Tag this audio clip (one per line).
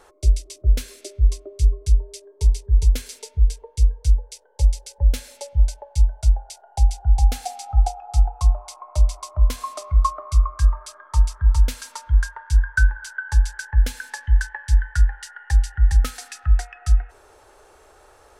drum
funk
hip
hop
hypnotic
kick
liquid
loop